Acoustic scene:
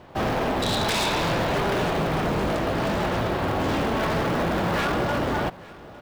crowded indoor